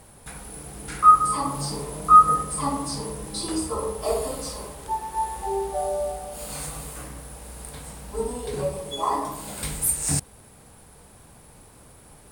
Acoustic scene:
elevator